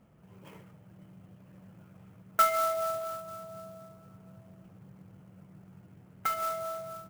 China bowl 12.25.2011
China bowl sample, me thumping the side with my finger. recorded on cell phone.
bowl, china, field-recording